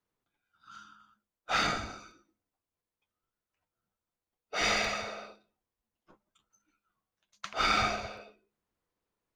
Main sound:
sigh